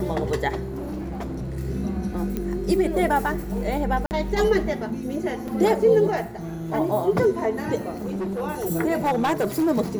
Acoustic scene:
restaurant